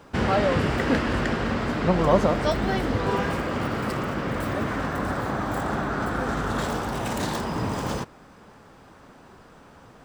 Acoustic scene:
street